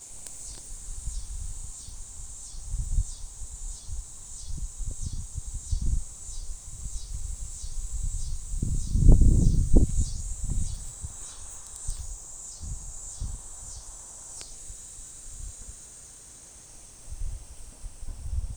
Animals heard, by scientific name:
Neotibicen latifasciatus